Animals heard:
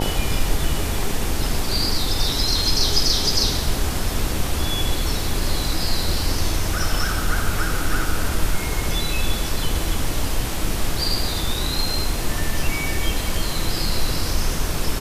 American Crow, Black-throated Blue Warbler, Eastern Wood pewee, Hermit Thrush, Ovenbird